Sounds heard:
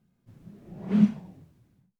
whoosh and swoosh and swish